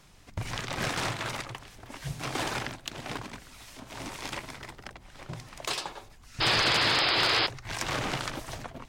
03 hard plastic bag; close
Close; open space; farm
loud plastic bag
open, space, Close, farm